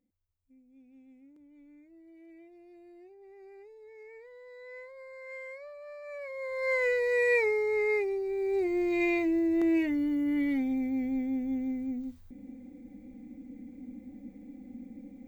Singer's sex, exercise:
male, scales